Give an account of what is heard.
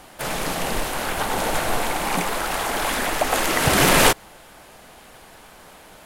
Recorded in Santorini, just near the shore, really close to the water. The sounds are made by water hitting large rocks while the hiss is made by the water flowing through little stones.